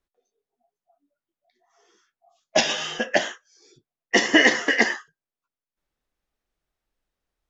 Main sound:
cough